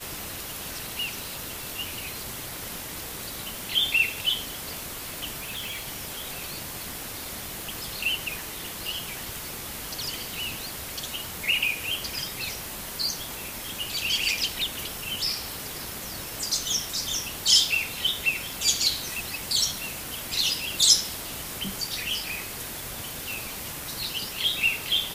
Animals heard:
Meyer's Parrot